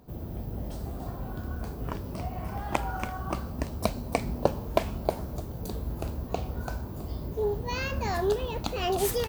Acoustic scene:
residential area